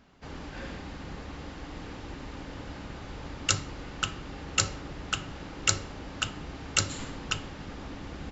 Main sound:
valve